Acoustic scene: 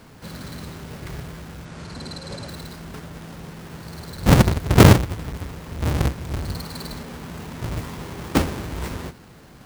street